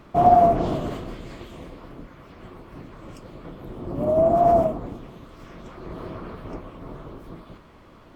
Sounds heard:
wind